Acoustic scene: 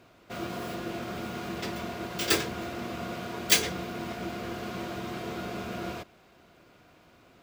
kitchen